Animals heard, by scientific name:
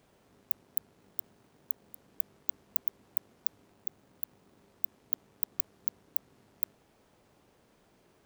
Cyrtaspis scutata